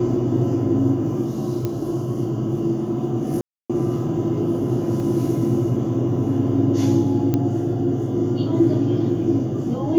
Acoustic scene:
bus